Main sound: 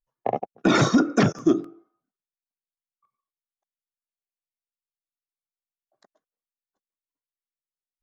cough